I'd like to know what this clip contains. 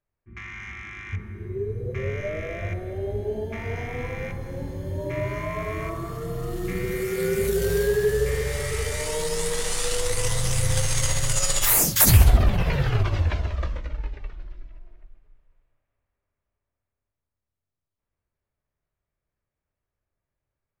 Sound design of the plasma cannon charging and firing at the space station. Enjoy it.
I ask you, if possible, to help this wonderful site (not me) stay afloat and develop further.